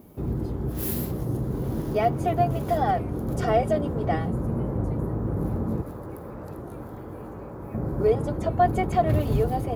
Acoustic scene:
car